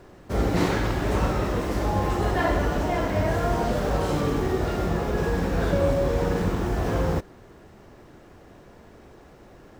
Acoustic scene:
crowded indoor